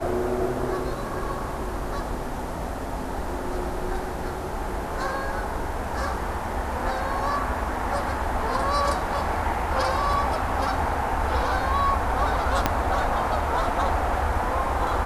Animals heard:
Canada Goose